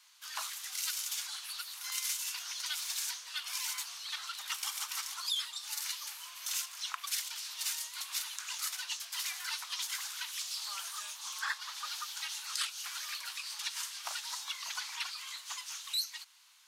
In Istanbul .Animal market
Recorded while walking thru.
people, soundscape, recording